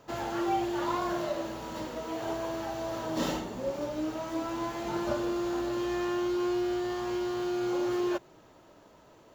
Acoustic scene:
cafe